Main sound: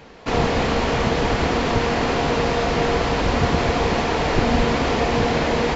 fan